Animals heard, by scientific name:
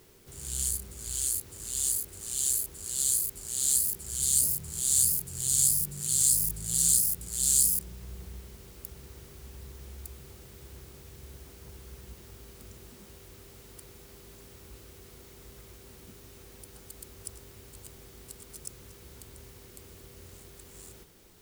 Myrmeleotettix maculatus